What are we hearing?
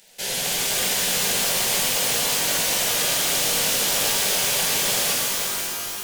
Waterfall / Dam / River in Suburbs
This is recorded at Droescher's Mill in Cranford NJ. The local dam used to power a waterwheel. The wheel is no longer in operation but it's still a nice relaxing spot. A little waterfall is in the foreground, a big waterfall (the dam) is in the background, and the sounds of traffic are audible faintly.
It can be played as a loop.
Zoom XYH-5 > Zoom F1 Field Recorder
ambient, creek, current, field-recording, loop, river, water, waterfall